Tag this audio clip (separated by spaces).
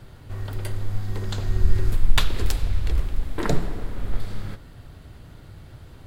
Automatic-Door Central-Station Front-Door Germany Grinding Noise Rostock